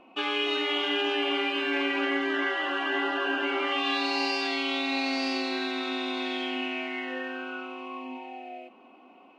This is a jumpscare sound for any sort of horror videogame.
As of March 21, 2025, this sound is now used in my game, Comstruct.
Creepy, Scary, Videogame